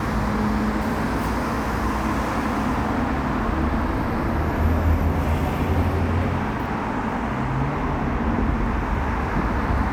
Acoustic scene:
street